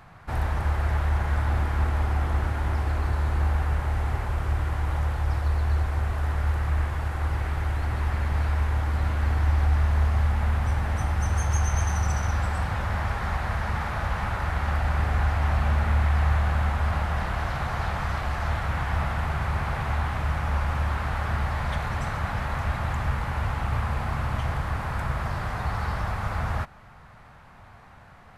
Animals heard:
Downy Woodpecker